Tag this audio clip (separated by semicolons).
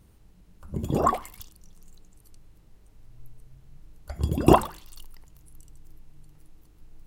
bubble; bubbles; bubbling; fizzy; foley; Water